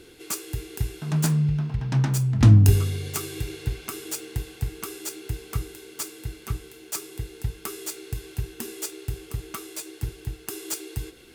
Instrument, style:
drum kit, latin